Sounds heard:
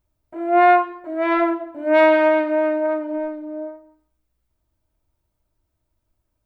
brass instrument, musical instrument, music